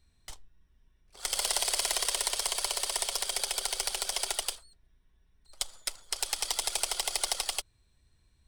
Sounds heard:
drill, power tool, tools